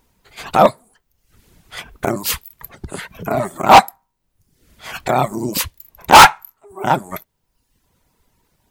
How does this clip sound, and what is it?
While I was trying to record other sounds my Yorkshire Terrier came in and got right in front of the microphone. I enticed her to bark. Funny thing is that she often will sneeze when I give her the bark command. This file is a bit of both.